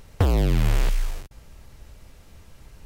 GNP Bass Drum - What's In The Box
Distorted kick drum sound with a phaser-like tail.
bass-drum, distortion, kick-drum